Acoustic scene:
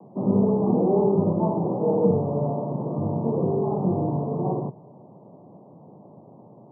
restaurant